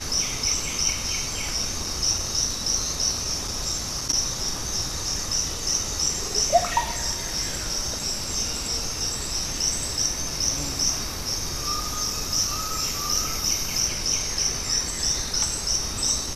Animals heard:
Blue-gray Saltator, Russet-backed Oropendola, Undulated Tinamou, White-winged Becard, unidentified bird